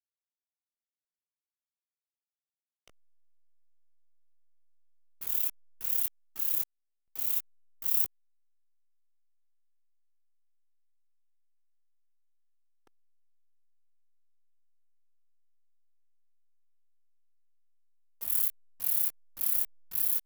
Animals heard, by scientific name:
Rhacocleis buchichii